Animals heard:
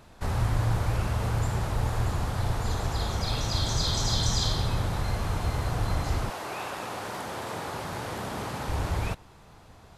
Great Crested Flycatcher, Ovenbird